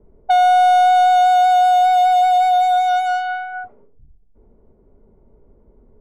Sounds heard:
wind instrument and woodwind instrument, musical instrument, music